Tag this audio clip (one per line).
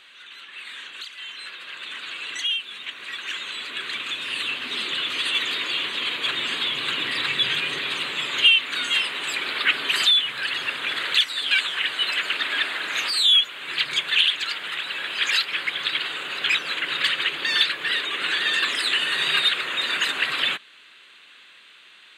agelaius-phoeniceus
sherman-island